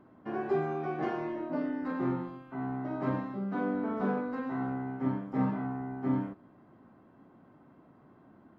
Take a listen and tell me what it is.
Piano Bar 1
Bar, House, Piano